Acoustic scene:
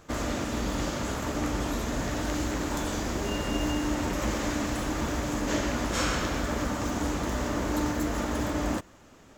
subway station